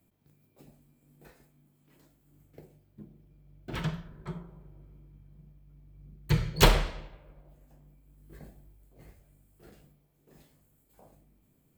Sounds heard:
door open close, footsteps